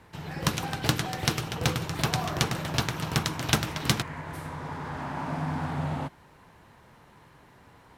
Boxing gym sounds: Speedbag, heavy bags, punching mitts, sparring, round timer bells, traffic passing open garage-bay doors. Recorded with a Zoom at a traditional boxing gym. Zoom recorder.